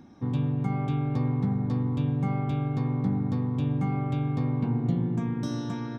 Guitar notes
I made this in Garageband for Ipad. Simple notes.